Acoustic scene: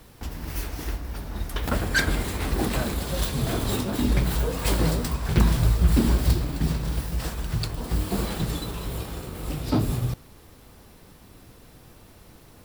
elevator